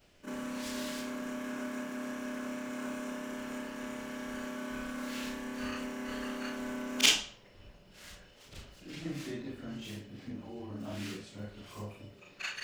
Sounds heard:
coffee machine, cutlery dishes